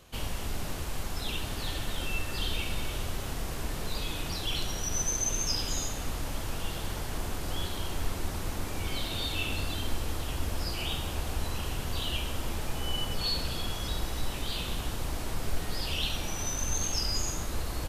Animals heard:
Black-throated Green Warbler, Hermit Thrush, Red-eyed Vireo